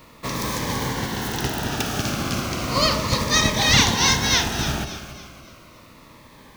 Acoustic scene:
residential area